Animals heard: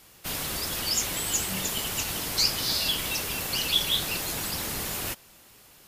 African Paradise-Flycatcher, Speckled Mousebird